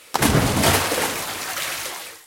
Big Water Splash
drop, water, splash, large, sea, big, splashing